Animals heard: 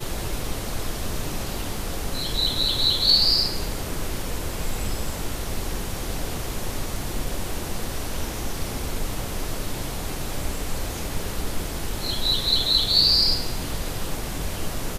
Black-throated Blue Warbler